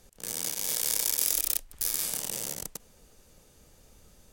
Wicker Basket Crush 3
The sound of dry cane creaking against its own weave. Could be used to simulate ships rigging (slowed down).
cracking, crackling, creaking, crush, sewing-basket